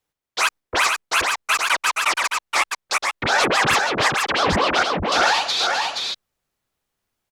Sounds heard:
scratching (performance technique), musical instrument, music